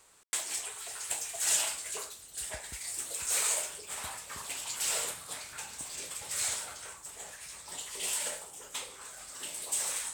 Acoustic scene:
restroom